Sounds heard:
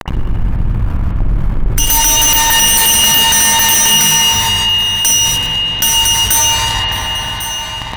bell